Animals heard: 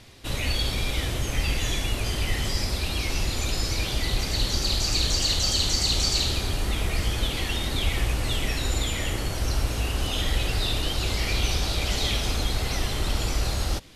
Common Yellowthroat, Gray Catbird, Northern Cardinal, Ovenbird